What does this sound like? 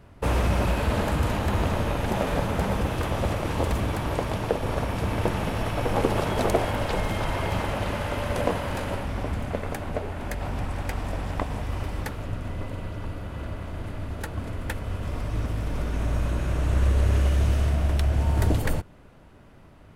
03.08.2011: fourth day of the research project about truck drivers culture. On the way to weight truck loaded with blackcurrant. From the field to some agro-company.